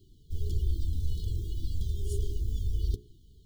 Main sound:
mosquito